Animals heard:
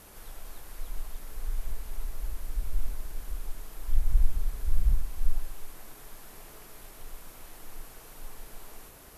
American Pipit